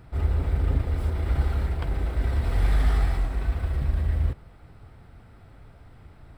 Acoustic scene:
car